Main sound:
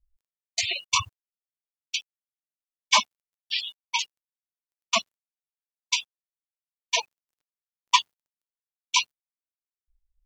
throat clearing